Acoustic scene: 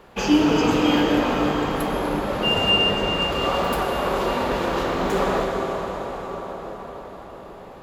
subway station